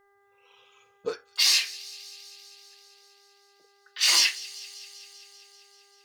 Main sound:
sneeze